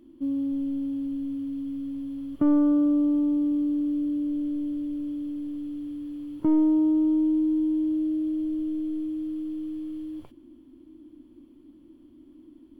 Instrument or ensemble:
electric guitar